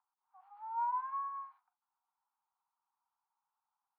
Sound of one siren, only once
alarm, siren, alert